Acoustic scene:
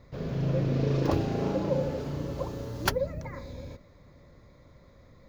car